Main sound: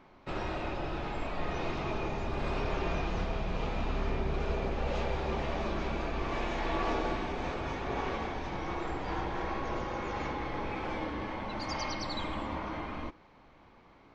airplane